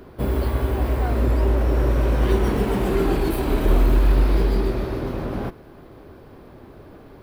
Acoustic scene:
street